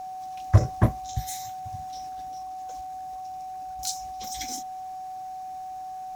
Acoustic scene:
kitchen